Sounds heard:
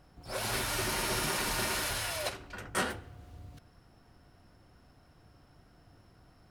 tools